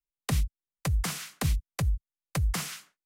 80 BPM Dubstep Drum Loop
A Slower Drum Beat I Made In Fl Studio 12,
Kick, Snare, BPM, Drums, Drum, Loop, 80